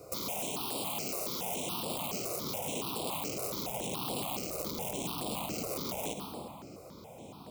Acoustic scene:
street